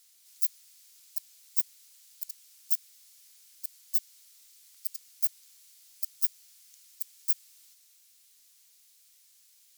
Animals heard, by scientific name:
Phaneroptera falcata